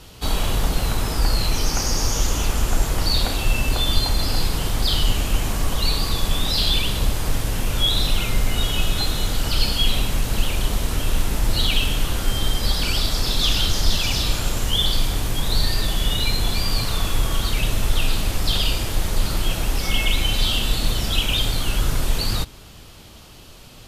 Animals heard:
Black-throated Blue Warbler, Blue-headed Vireo, Eastern Wood pewee, Hermit Thrush, Ovenbird, Red-eyed Vireo